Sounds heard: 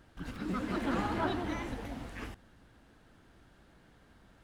crowd, laughter, human group actions, human voice